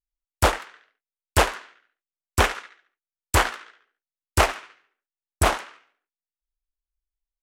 Weapon Revolver Shots Stereo
Revolver Gun Shots - 2m // Short Reverb Concrete Wall - (x7).
Gear : Zoom H5.